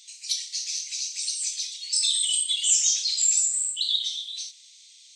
Birds In The Tree's
Bird sounds in the trees above